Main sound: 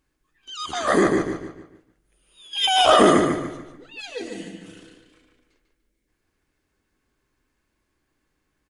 horse neigh